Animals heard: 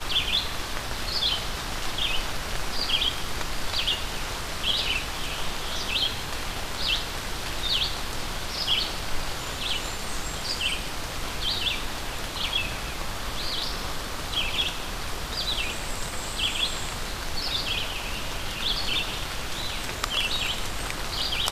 Black-and-white Warbler, Blackburnian Warbler, Red-eyed Vireo, Scarlet Tanager